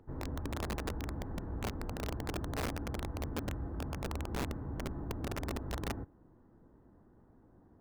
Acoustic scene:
car